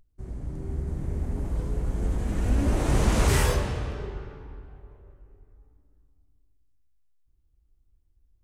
Orchestra Cluster Hit (120 BPM)
Cinematic Cluster Hit with a small orchestra touch.
Cinematic, Cluster, Effect, FX, Film, Hit, Movie, Sound